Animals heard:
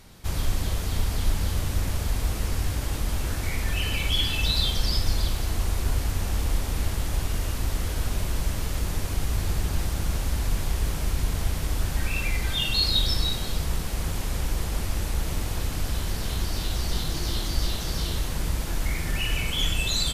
Black-and-white Warbler, Ovenbird, Swainson's Thrush